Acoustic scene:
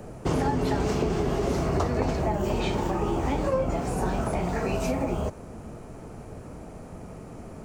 subway